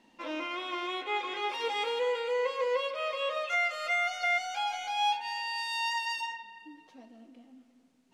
Baroque Phrases on Violin. Improvising on a Whole G Major Scale while Ornamenting.